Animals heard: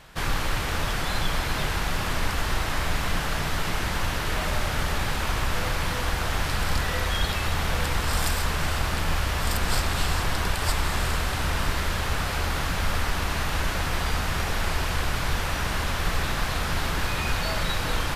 Hermit Thrush